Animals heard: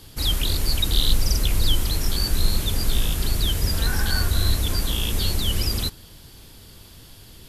Erckel's Francolin, Eurasian Skylark